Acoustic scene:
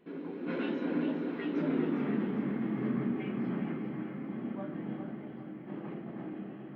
subway